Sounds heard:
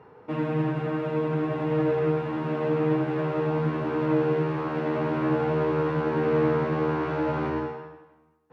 musical instrument, music